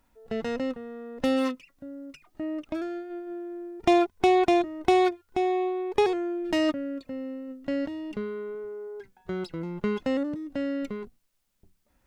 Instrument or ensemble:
acoustic guitar